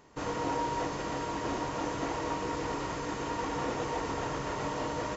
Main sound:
pump